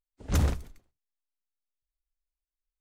bodyfall thump over motorbike seat Parking Space
seat, thump, motorcycle, bodyfall